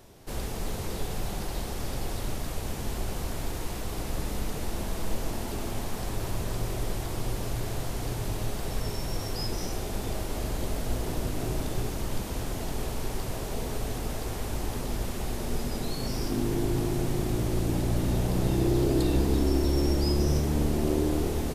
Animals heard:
Black-throated Green Warbler, Blue Jay, Ovenbird